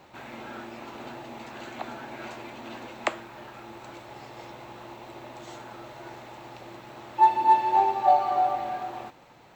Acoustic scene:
elevator